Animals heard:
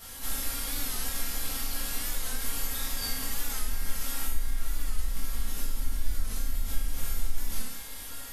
Hawaii Amakihi